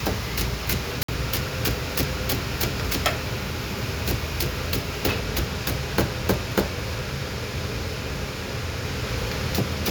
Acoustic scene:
kitchen